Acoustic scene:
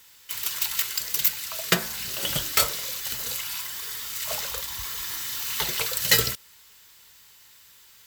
kitchen